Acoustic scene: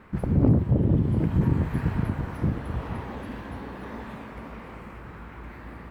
residential area